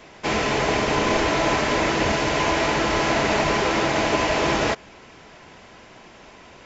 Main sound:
fan